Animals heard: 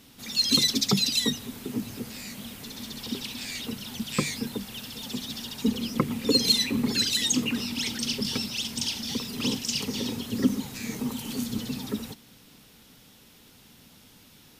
Mariqua Sunbird, White-browed Sparrow-Weaver, White-headed Buffalo-Weaver